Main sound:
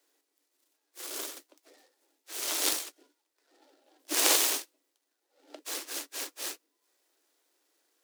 sniff